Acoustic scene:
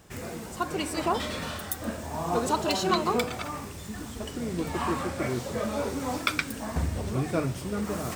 restaurant